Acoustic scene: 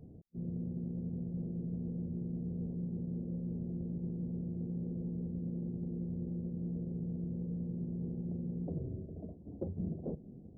kitchen